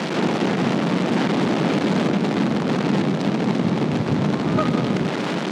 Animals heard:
Canada Goose